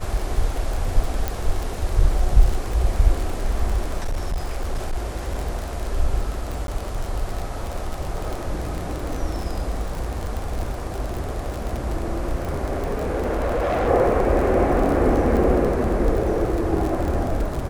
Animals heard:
Red-winged Blackbird